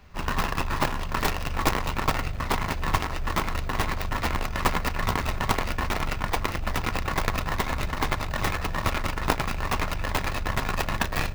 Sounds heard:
rattle